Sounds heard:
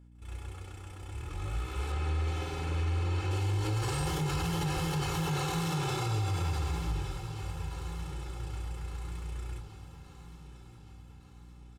car passing by, idling, car, motor vehicle (road), vehicle, engine